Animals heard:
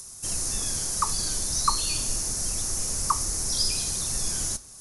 Blue Jay, Eastern Wood pewee, Red-eyed Vireo, Unknown Mammal